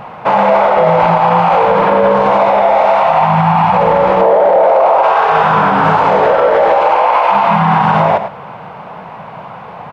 ambient, tense soundscapes and rumbles based on ambient/soundfield microphone recording inside a running train.
cinematic, subway, rumble, noise, processed, electronic, ambience, reverb, metro, theatre, atmosphere, dark, intro, eerie, strange, train, sci-fi, soundscape